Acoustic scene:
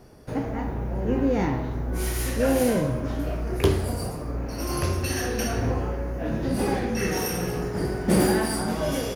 cafe